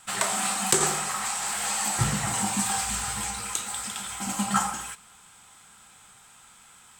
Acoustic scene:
restroom